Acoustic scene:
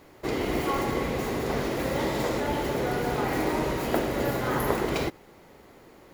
subway station